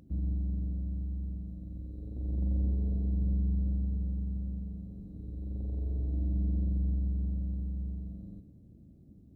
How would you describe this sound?
Sci-Fi energy shield. Synthesized with VCV rack.
Synthetic, Energy-Shield, Energy, Sci-Fi, Shield